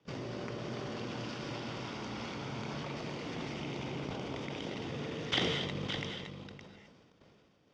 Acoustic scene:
residential area